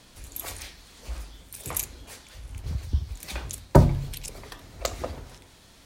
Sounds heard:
footsteps, keychain